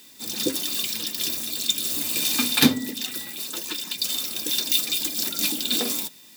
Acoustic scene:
kitchen